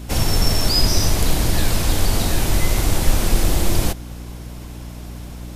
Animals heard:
Black-throated Green Warbler, Blue Jay, Ovenbird